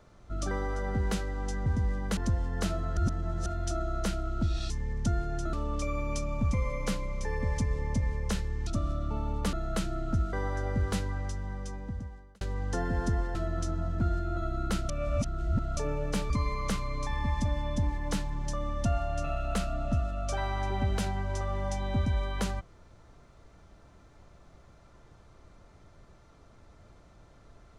Created with:
Korg Minilogue XD
Moog Mother 32
Misc Drum Samples
January 2020
psychedelic, oregon, groove, hop, percussive, beat, synth, experimental, portland, electronic, dark, evolving, electro, downtempo, analog, drum, loop, lofi, house, live, quantized, korg, chill, hip, noise